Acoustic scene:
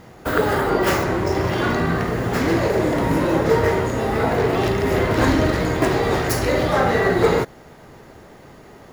cafe